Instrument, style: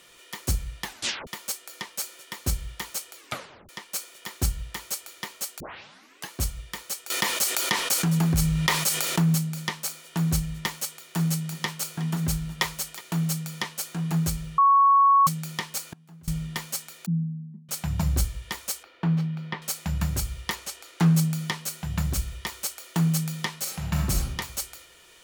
drum kit, afrocuban